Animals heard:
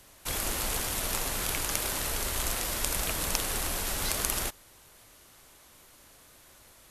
Hawaii Amakihi